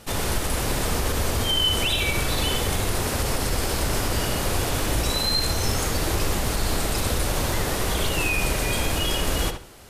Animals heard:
Hermit Thrush, Orange-crowned Warbler